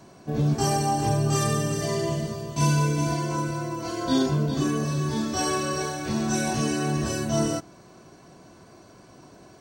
Soft guitar picking on a slightly processed Stratocaster.